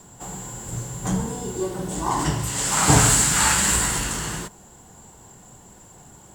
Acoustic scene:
elevator